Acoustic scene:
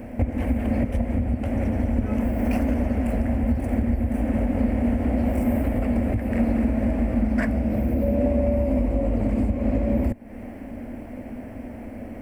residential area